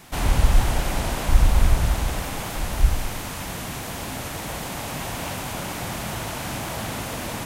leaves-penyfridd
Ruined cottage, North Wales. A sycamore tree covers almost all of what used to be the yard, and the branches hang down to about head-height. Late spring, and the leaves are new. When the wind blows through them the whispering sound seems to surround you.